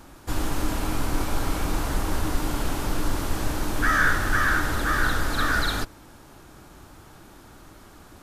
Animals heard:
American Crow, Ovenbird